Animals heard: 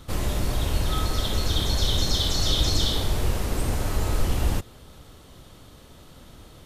Ovenbird